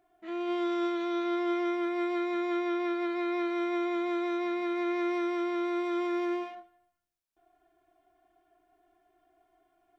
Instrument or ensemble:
viola